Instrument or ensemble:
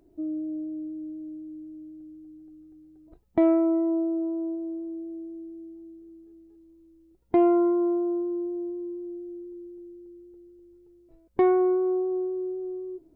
electric guitar